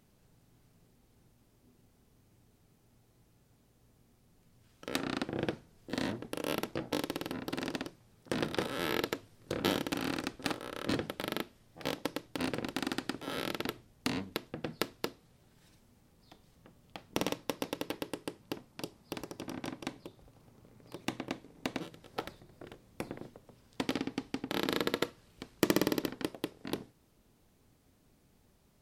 Foley, cracking floors, take-2
Foley of creaking floor boards, take 1.
I'd also love to hear/see what you make with it. Thank you for listening!
foley, creaking, boards, floor